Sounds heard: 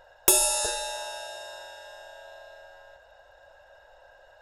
crash cymbal, cymbal, percussion, musical instrument, music